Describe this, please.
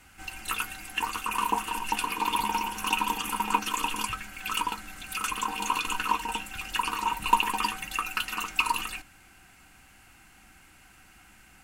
water in wc or piss
brook, or, piss, small, water